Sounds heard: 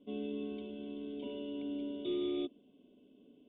tick-tock, clock, mechanisms